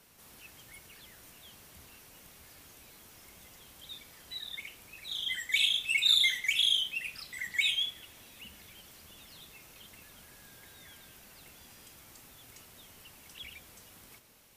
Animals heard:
White-browed Robin-Chat